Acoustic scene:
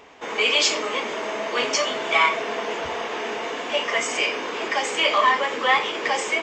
subway